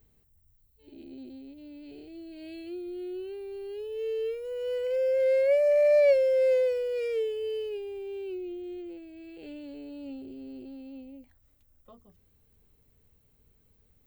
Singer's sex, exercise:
female, scales